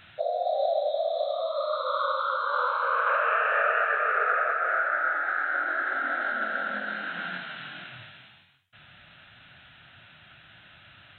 an abstract Fourier sample